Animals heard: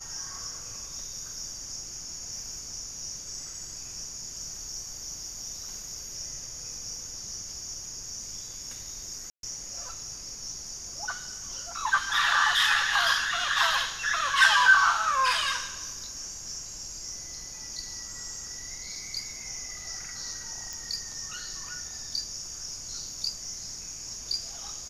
Black-faced Antthrush, Mealy Parrot, Rufous-fronted Antthrush, White-rumped Sirystes, unidentified bird